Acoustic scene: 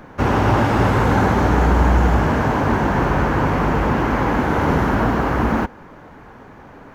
street